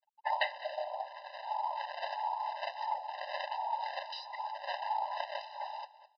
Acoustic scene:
kitchen